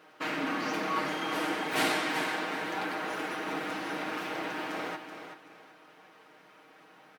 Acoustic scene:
subway station